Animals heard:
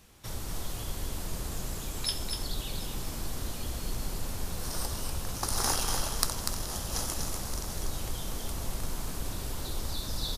Blackburnian Warbler, Hairy Woodpecker, Ovenbird, Red-eyed Vireo